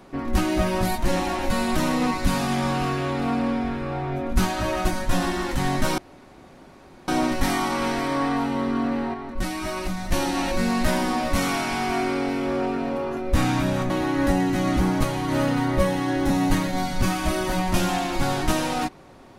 12 String Waves
A short melody with chords on a 12 string acoustic guitar.
12, Acoustic, Guitar, String